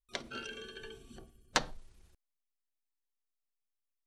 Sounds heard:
thump and thud